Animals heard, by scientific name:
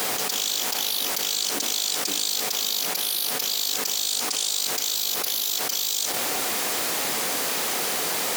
Chorthippus mollis